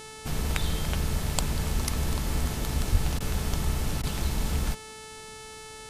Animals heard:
Blue-headed Vireo